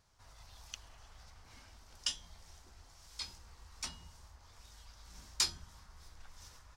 Cows muching
Cows munching on hay in head locks
chewing, hay